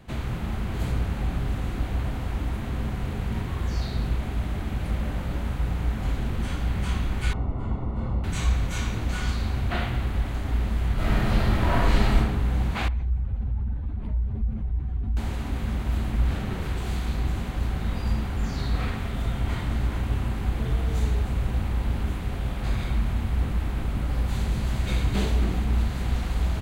00-barcelona-outside-bedroom-window
Recorded inside, standing at my bedroom window. You can hear people prepairing and eating food above. Some bird calls. Some shouting. Some hum from a ventilator.
barcelona, inner-patio, field-recording, preparing-food